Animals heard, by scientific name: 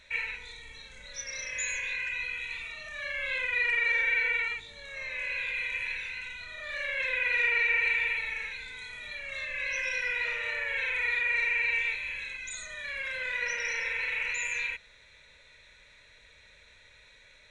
Adenomera diptyx, Physalaemus albonotatus